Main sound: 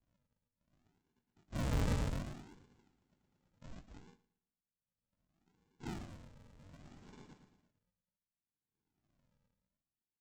sigh